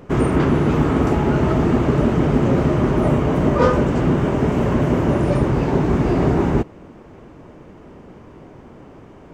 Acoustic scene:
subway